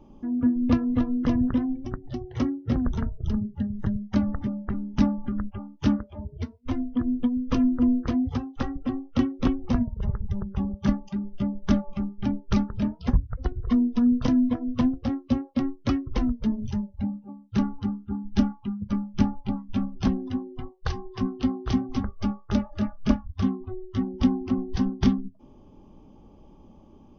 lacky box2
Recorded from a little 'lacky box' I made from a cardboard box and a few elastic bands.
riff, elastic